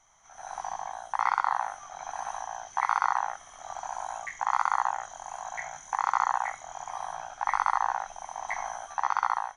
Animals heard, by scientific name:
Phyllomedusa sauvagii, Pithecopus azureus